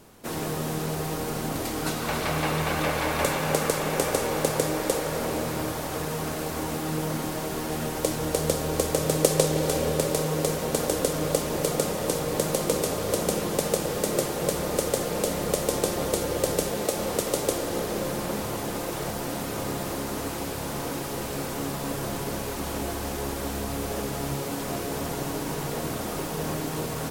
the dam in world war 2
i did this on keyboard the tune and the beat and the the dam effect by ghengis attenborough on free sound hope u like it :D